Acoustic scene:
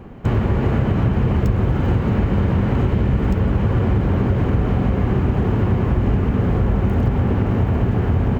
car